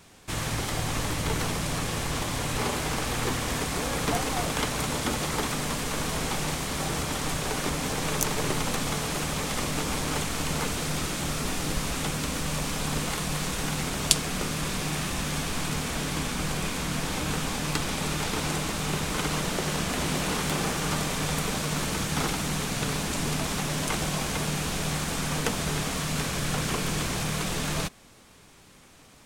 huge rain
heavy-rain, nature, rain, sky, weather